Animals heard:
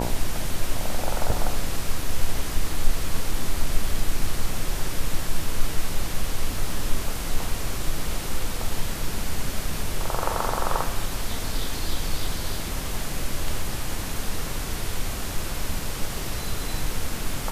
Black-throated Green Warbler, Northern Flicker, Ovenbird